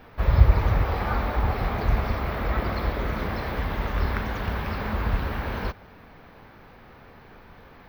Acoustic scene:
park